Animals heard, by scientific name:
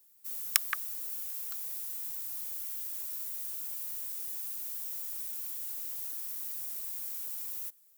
Omocestus bolivari